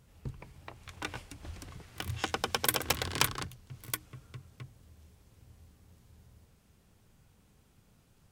chair sitting 2
By request.
Foley sounds of person sitting in a wooden and canvas folding chair. 2 of 8. You may catch some clothing noises if you boost the levels.
AKG condenser microphone M-Audio Delta AP
wood, creek, soundeffect, chair, sit, foley